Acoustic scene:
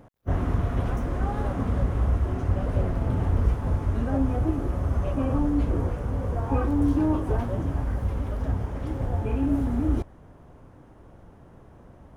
subway